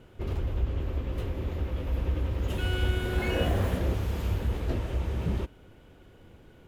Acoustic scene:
bus